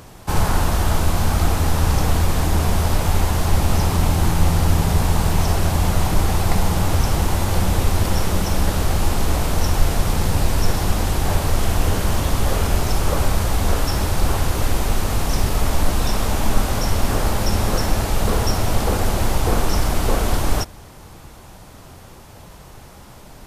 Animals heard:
Red Squirrel